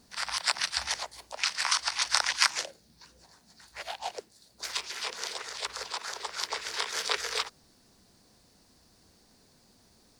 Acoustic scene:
restroom